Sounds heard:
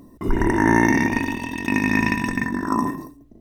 burping and eructation